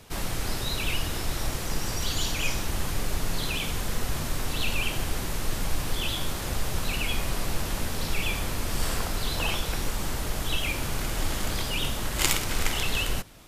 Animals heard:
American Redstart, Red-eyed Vireo